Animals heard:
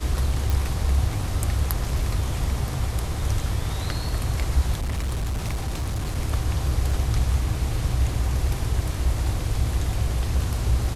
Eastern Wood-Pewee